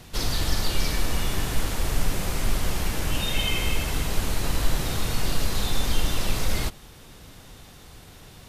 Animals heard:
Hermit Thrush, Ovenbird, Rose-breasted Grosbeak, Winter Wren, Wood Thrush